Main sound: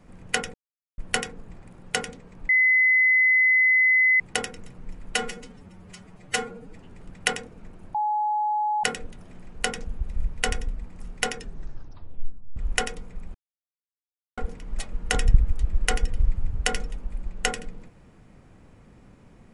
drip